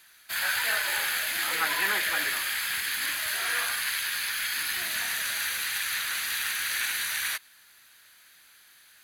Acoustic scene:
restaurant